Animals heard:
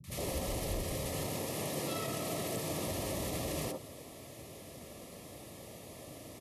Canada Goose